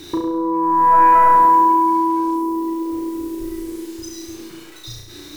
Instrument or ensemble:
strumstick